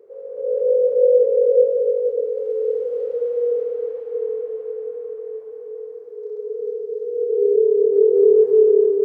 Just a creepy phone sound... as if you dialed a number and your brain was sucked into the phone world for a moment... then you woke up to line disconnect sound.
creepy, phone